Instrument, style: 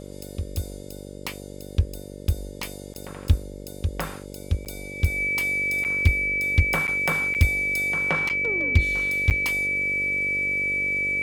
drum kit, rock